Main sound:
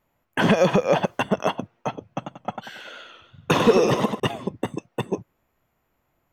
cough